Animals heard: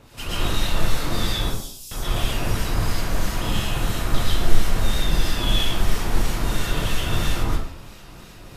Blue Jay, Red-eyed Vireo, Winter Wren